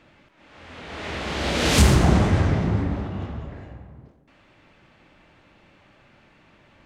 Impact sfx 011
generator, motor, sounds, running, buzzing, machinery, mechanical, metal, hum, buzz, mill, operation, drill, engine, power, run, industrial, factory, stinger, sfx, machine, hit, impact, saw